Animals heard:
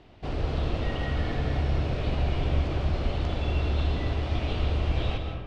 Wood Thrush